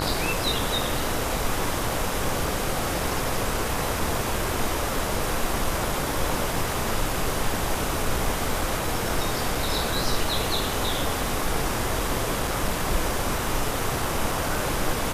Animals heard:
Fox Sparrow